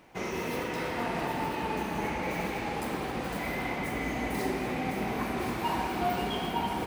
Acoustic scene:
subway station